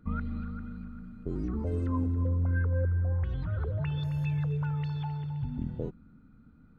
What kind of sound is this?
Soundscape Karmafied 02
Made with Korg Karma.
atmospheric, soundscape, synth